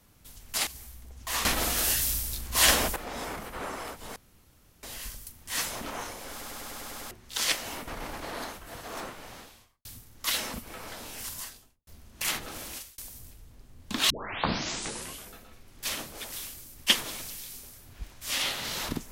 Clean sound of clean snow. Recorded in Russia on Zoom H2.
winter, snow, russia